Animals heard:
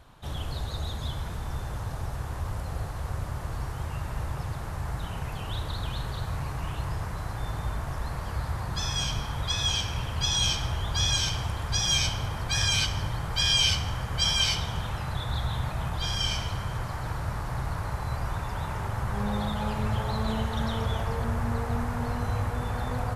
Blue Jay, Purple Finch